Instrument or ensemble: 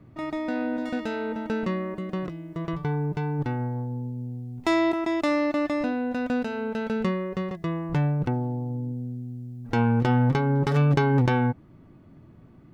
acoustic guitar